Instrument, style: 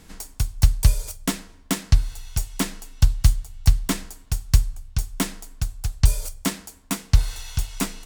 drum kit, rock